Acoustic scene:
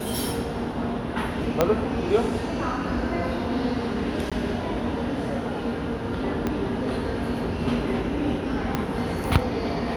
cafe